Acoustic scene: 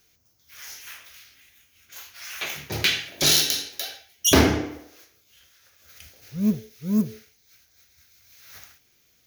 restroom